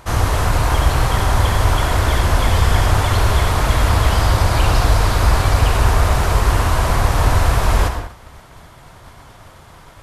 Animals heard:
Northern Cardinal